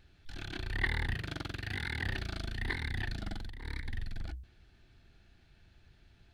growl.oeoeoe.09
wood, friction, instrument, idiophone, daxophone